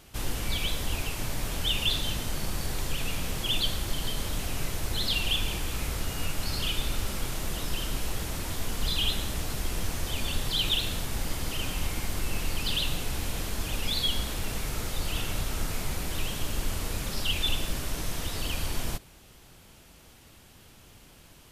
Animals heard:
Black-throated Green Warbler, Red-eyed Vireo